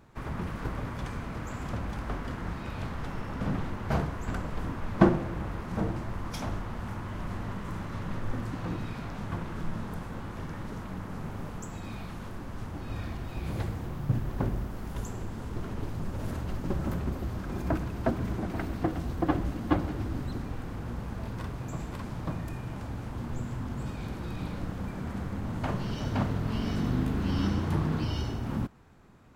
under footbridge near barton springs 08232013
sitting in a canoe underneath the footbridge just downstream from barton springs around dusk